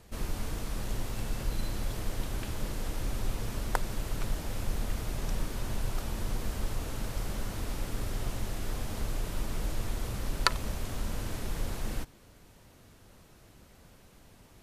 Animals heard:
Hermit Thrush